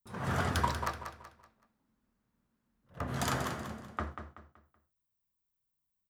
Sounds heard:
drawer open or close, wood, domestic sounds and home sounds